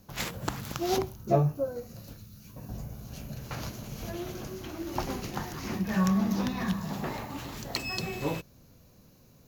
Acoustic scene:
elevator